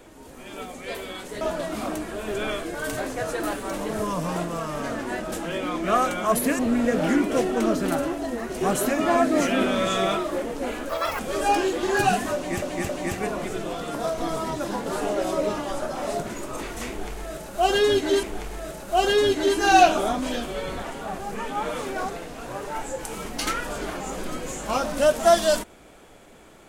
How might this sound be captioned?
stallholders sell their stuff
recorded Turkey/Istanbul/Salı Pazarı/
baran gulesen
bazaar, stallholder